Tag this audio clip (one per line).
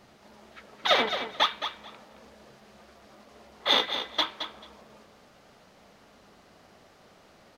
chair
effect
groan
groaning
lofi
squeek
squeeky
squeel